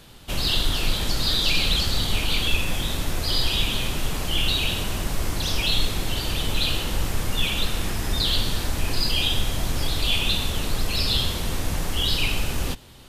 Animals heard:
Black-throated Green Warbler, Ovenbird, Red-eyed Vireo